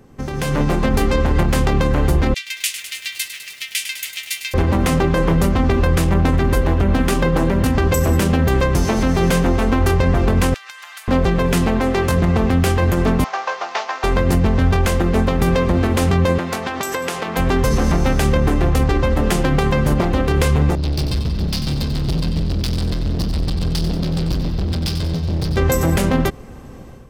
Mysterious Things (Indefinite table remix)
Thank you for listening.
My recording studio is basically a computer with a controller keyboard and a MK3 Micro. All sounds and instruments are created with Virtual Studio Technology (VST) plugins. I do my best to master the recordings I upload, but some of the older recordings lack mastering.
Sound library: Native Instruments KOMPLETE 13 ULTIMATE Collector’s Edition. U-He Diva.
Sequencer: Native Instruments Maschine or Waveform.
Mastering: iZotope plugin.
This results in a high-pitched squeaking sound in the audio.
audiolibrary, slow, melancholic, podcast-music, music, intro, cinematic, sad, inspiring, background, repetition, piano, positive, loopable, vlogmusic, movie, film, outro, finale, podcast